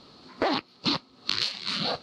pulling jacket zipper